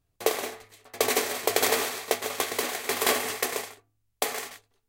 Rhythmic sounds of glass mancala pieces in their metal container.
clatter, game, glass, mancala, metal, rhythm